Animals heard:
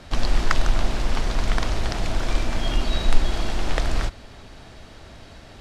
Hermit Thrush